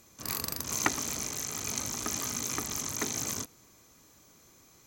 Bicycle Sound Take 1
Closeup sound of a bicycle chain.
Sanken Cos11
Wisycom MTP41 Transmitter
Wisycom MCR42 receiver
SoundDevices 633 Recorder
effect, gear, sound, pedals, Bicycle, noise, running